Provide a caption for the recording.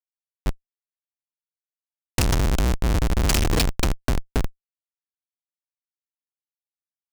putting down suitcase
Suitcase, Luggage, Putting-down